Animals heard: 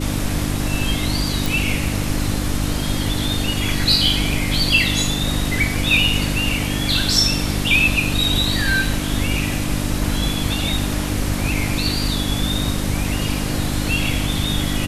Eastern Wood-Pewee, Gray Catbird, Great Crested Flycatcher